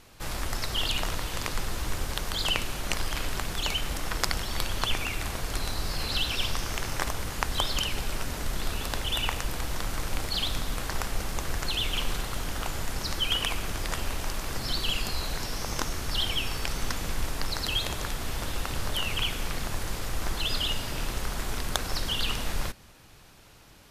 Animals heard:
Black-throated Blue Warbler, Black-throated Green Warbler, Red-eyed Vireo